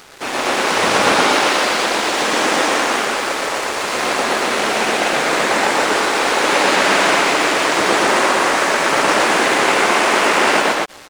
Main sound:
waves